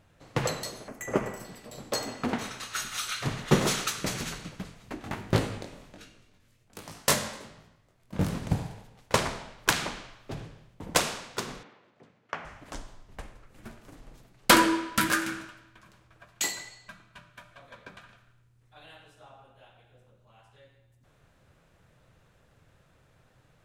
room ransack 2
A recording made of the stage manager and director pretending to be nazi officers searching for valuables in an apartment on the set of a production of The Diary of Anne Frank.
Stomping, knocking things over, pushing things around. Opening and closing drawers, but not actually breaking anything.
This recording was cut short as a plastic bowl was knocked over, making a distinctly anachronistic sound...
(recently renamed)
bowl, frank, tableware, stomp, crash, clatter, anne, violence, silverware, glass, ransack, plastic